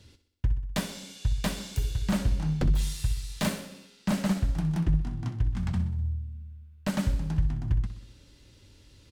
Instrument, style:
drum kit, rock